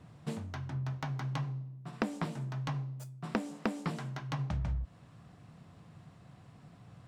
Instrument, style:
drum kit, neworleans